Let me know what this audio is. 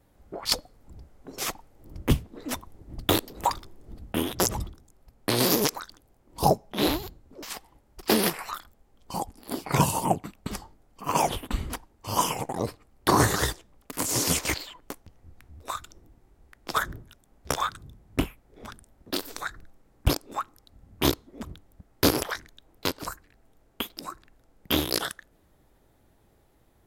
Icky Worm Slime Monster
Slime monster sounds. Made with my mouth.
Recorded with Zoom H2. Edited with Audacity.
alien, creature, drip, glibber, gooky, growl, liquid, monster, mouth, mucoid, mucus, roar, saliva, slime, slimy, slow, spit, suck, worm, worms